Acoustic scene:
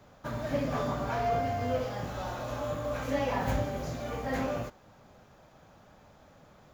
cafe